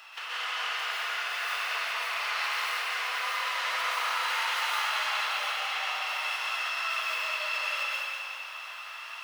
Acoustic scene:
subway station